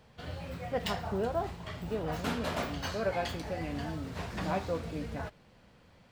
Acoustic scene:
restaurant